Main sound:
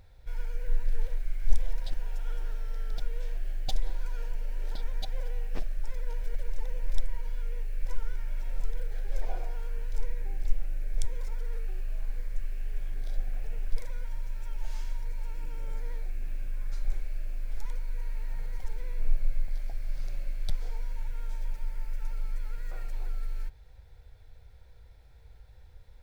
mosquito